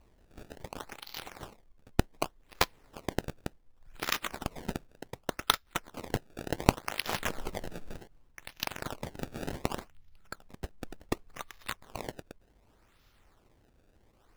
Chomping on celery. Most of the breathing and chewing have been edited out. Enjoy!